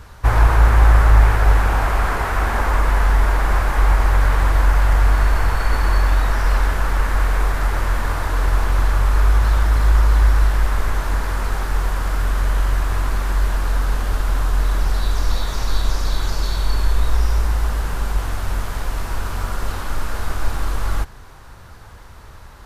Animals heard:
Black-throated Green Warbler, Ovenbird